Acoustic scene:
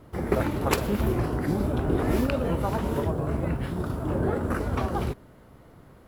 park